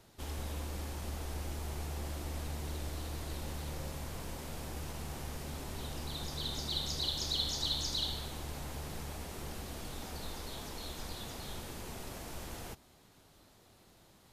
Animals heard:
Blue-headed Vireo, Ovenbird